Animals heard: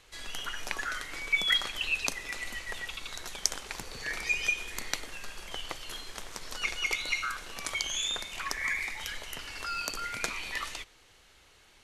Apapane, Iiwi